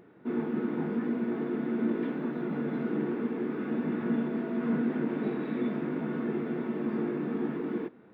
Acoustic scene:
subway